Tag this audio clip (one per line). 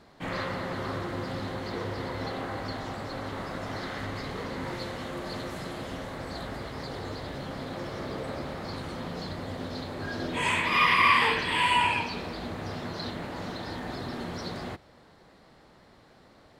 Cock-a-doodle-doo
Mexico
ambiance
cockerel
field-recording
rooster